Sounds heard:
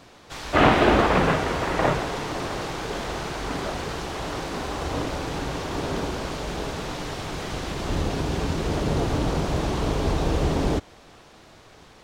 thunder, rain, water, thunderstorm